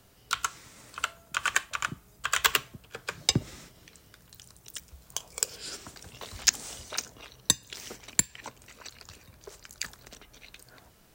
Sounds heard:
cutlery dishes, keyboard typing